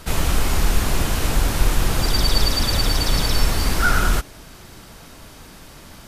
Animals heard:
American Crow, Dark-eyed Junco